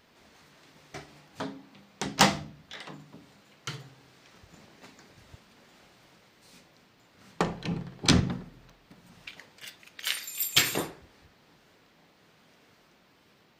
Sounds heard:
door open close, keychain